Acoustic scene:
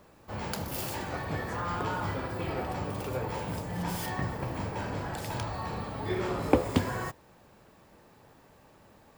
cafe